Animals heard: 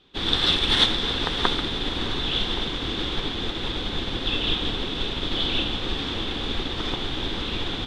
Red-eyed Vireo